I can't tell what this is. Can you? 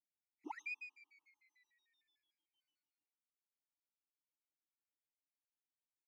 This siren whistle sound is often used as a comical cartoon sound effect where something is sent flying through the air. The acme siren is a chrome plated whistle that is often found in the percussion section of orchestras.
Recorded in my home studio using a Rode NT1A through a FocusRite Liquid Saffire preamp and ProTools 12.